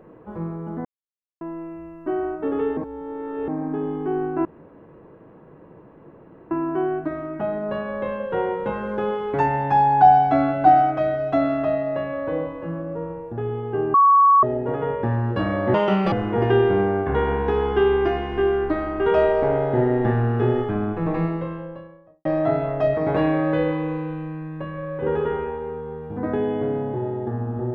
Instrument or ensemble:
solo piano